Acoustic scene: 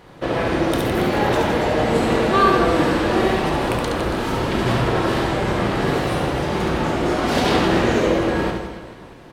crowded indoor